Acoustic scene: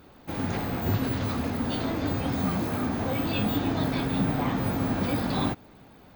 bus